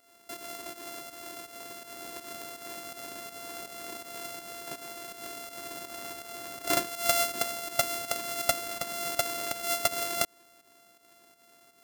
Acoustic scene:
car